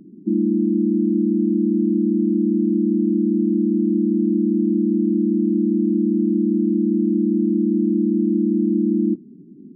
test signal chord pythagorean ratio